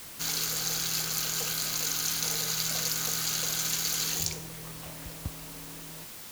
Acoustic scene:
restroom